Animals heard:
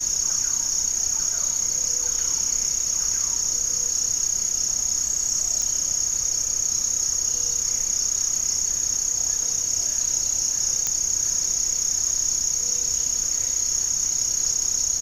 Gray-fronted Dove, Great Antshrike, Thrush-like Wren, unidentified bird